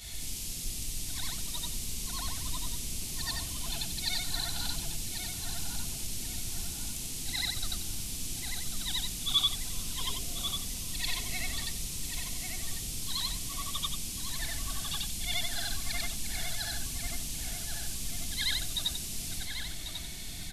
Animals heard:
Hawaiian Petrel